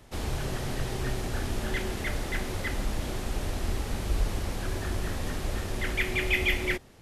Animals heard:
American Robin